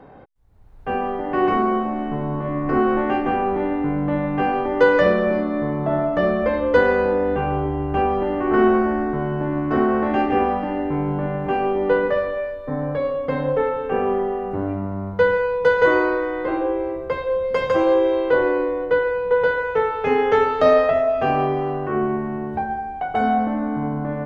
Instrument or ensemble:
solo piano